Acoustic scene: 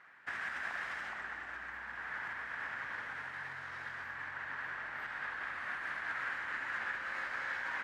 street